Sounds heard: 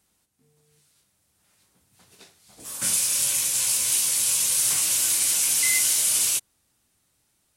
microwave, running water